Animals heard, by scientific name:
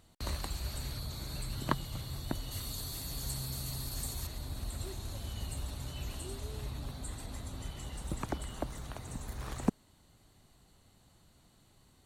Neocicada hieroglyphica